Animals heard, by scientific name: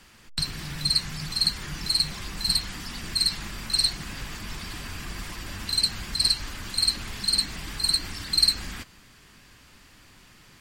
Gryllus campestris